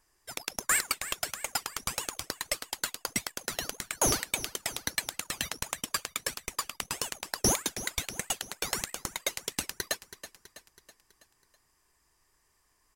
Ethnic modulation loop 8 bars 140 bpm
A nice ethnic percussion loop with alot of modulation.